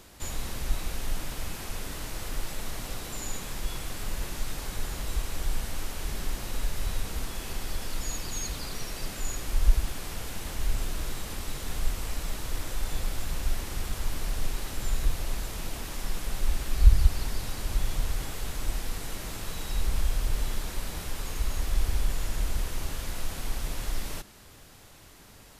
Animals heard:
Brown Creeper, Golden-crowned Kinglet, Mountain Chickadee, Red-breasted Nuthatch, Yellow-rumped Warbler